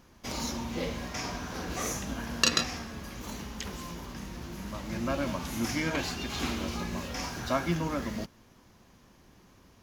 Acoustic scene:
restaurant